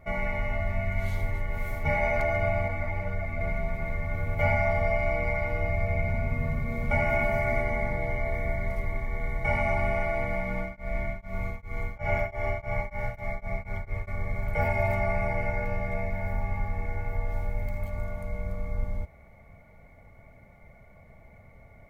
Clock strike
Medieval clock striking
antique, clock, Medieval, striking